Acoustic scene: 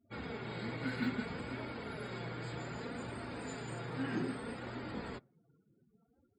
subway